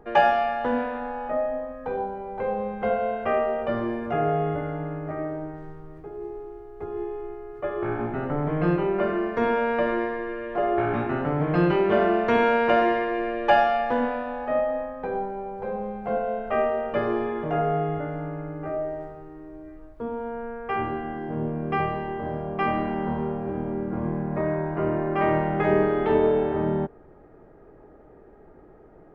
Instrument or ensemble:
solo piano